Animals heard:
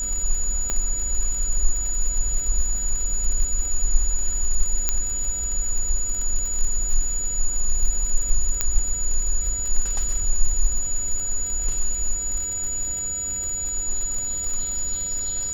Ovenbird